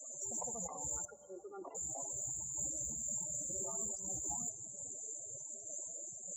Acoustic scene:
cafe